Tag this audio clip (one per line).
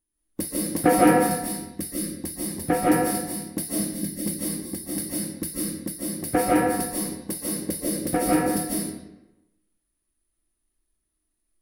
loop
india
indian
African
djembe
hand
drum
handdrum
Africa
traditional
tabla